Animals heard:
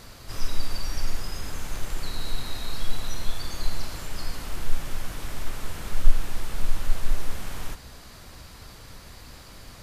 Winter Wren